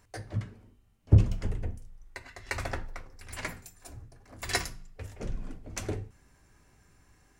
closing bedroom door
closing, door